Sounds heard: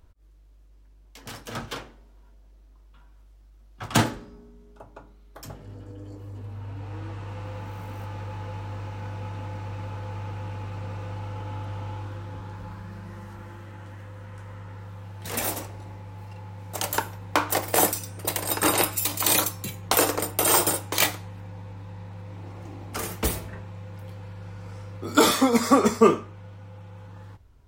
cutlery dishes, microwave, wardrobe drawer open close